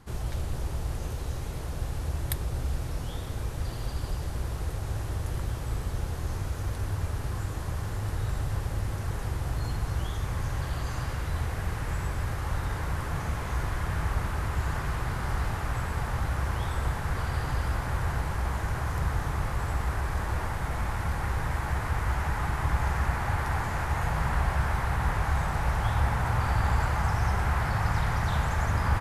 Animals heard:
Eastern Towhee, unidentified bird